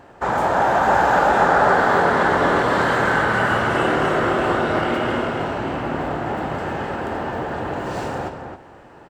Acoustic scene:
street